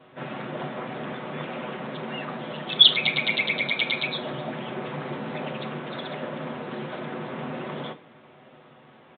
20190507.nightingales.river
Nightingale singing, with wawelets, wind, and other birds (warblers, tits) in background. EM172 Matched Stereo Pair (Clippy XLR, by FEL Communications Ltd) into Sound Devices Mixpre-3. Recorded near Fuente de la Geregosa (Santiago de Alcantara, Caceres Province, Extremadura, Spain)